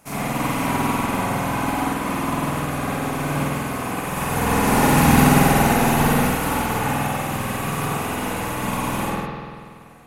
Sound of a hand dryer.